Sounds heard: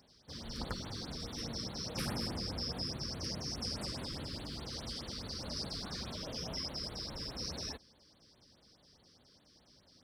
wind